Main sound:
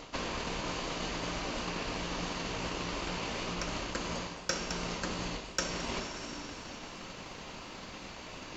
valve